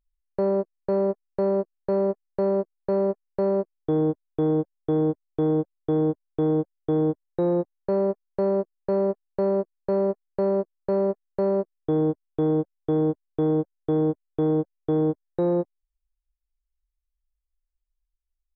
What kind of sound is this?
Retro Music 01b
Made with beepbox!
synth, Retro